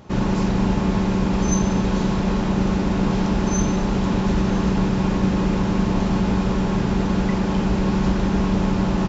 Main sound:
pump